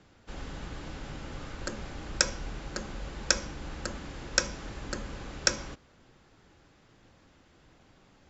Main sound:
valve